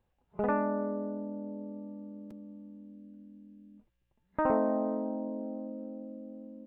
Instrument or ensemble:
electric guitar